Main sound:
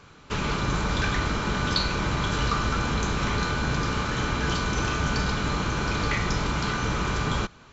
pump